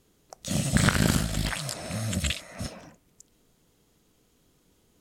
Zombie eating flesh
Inhuman creature zombie-like gasps. Zombie voices acted and recorded by me. Using Yamaha pocketrak W24.
brute, beast, flesh, horror, male, bark, breath, inhuman, zombie, moan, gasps, undead, snort